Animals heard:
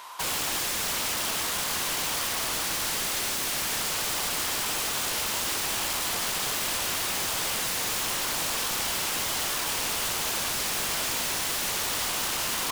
Blue-headed Vireo, Swainson's Thrush, Unknown